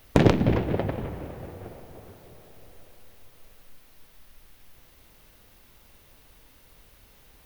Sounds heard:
fireworks, explosion